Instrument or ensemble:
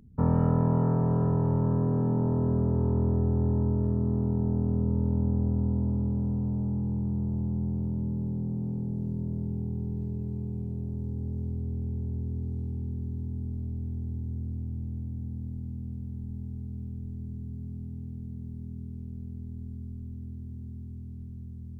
grand piano